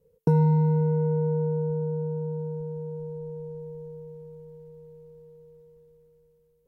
Zen Gong (Scale C#)
This is a sample of a metal kitchen mixing bowl. The first note (C#, not perfect C#) is unpitched and recorded as is. The following notes are the original note pitched up 1 semitone each time to achieve a 13 note scale C# to C#.
bowl, sharp, dong, zen, ambient, notes, scale, percussion, peaceful, ding, peace, bong, chilled, metal, bell, C, gong